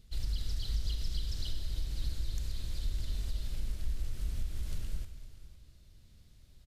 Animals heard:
Ovenbird